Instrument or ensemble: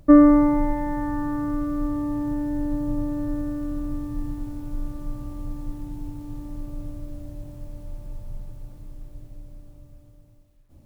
grand piano